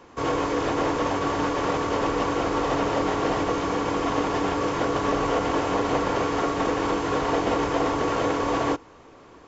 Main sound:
pump